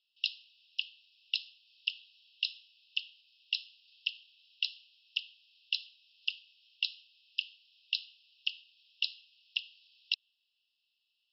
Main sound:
valve